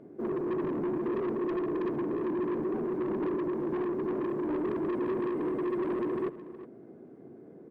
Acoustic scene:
subway